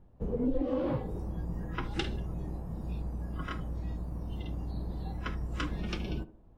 Engine 11 Wind Cracked Window Loop 031006
Just put a mic near the window. Left and Right are seperate sections of a 13 min recording. Cleaned/Edited with Cool Edit Pro 2.